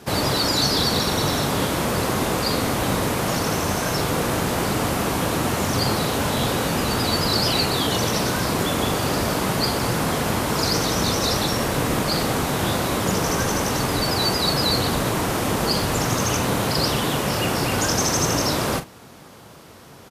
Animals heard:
Dusky Flycatcher, MacGillivray's Warbler, Mountain Chickadee, Mountain Quail, Yellow-rumped Warbler